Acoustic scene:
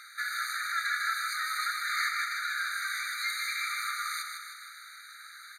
restaurant